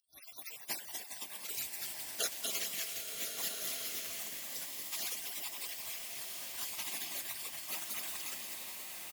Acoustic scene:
restroom